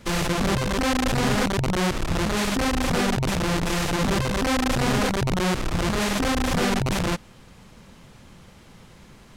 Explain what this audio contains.
circuitbent Casio CTK-550 loop5
casio, sample